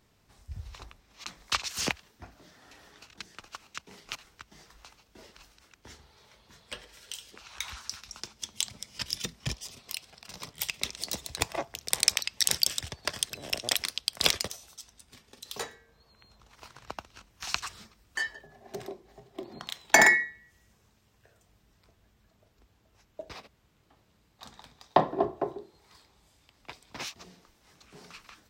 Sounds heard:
cutlery dishes, footsteps, microwave